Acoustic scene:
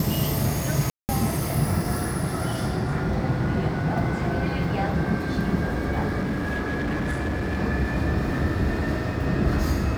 subway